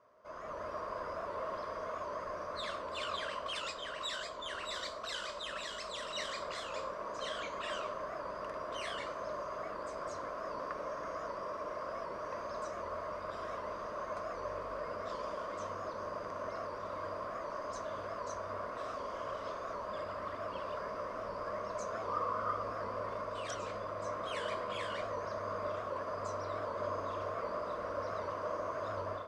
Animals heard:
Boat-billed Flycatcher, Rufous-capped Warbler